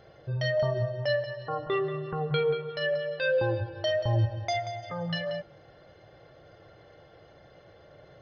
A softsynth riff i created using f.l. studio 6.
140-bpm, bass, progression, phase, hard, drumloop, melody, distorted, 150-bpm, flange, distortion, beat, trance, sequence, pad, techno, synth, drum, bassline, strings